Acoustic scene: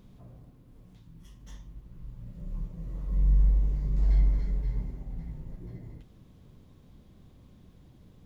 elevator